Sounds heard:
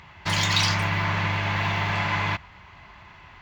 microwave